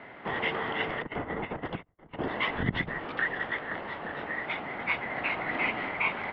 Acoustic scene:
residential area